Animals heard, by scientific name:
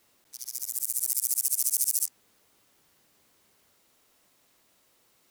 Stenobothrus stigmaticus